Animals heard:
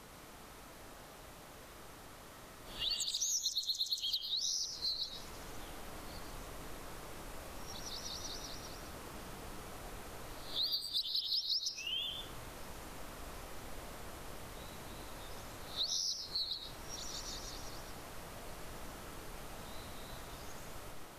Fox Sparrow, MacGillivray's Warbler, Mountain Chickadee